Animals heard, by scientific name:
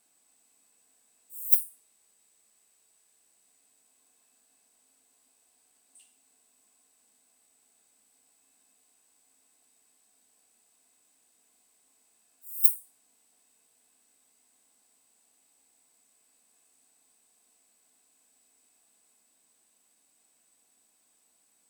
Poecilimon pseudornatus